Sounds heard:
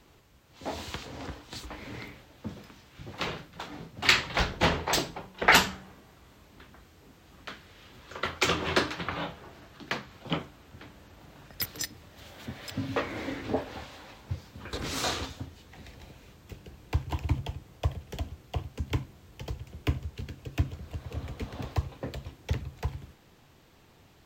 keyboard typing, keychain, window open close